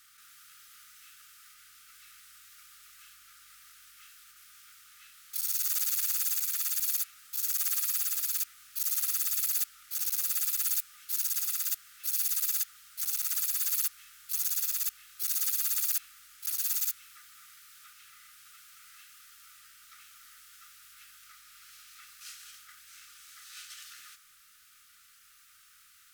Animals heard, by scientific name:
Rhacocleis lithoscirtetes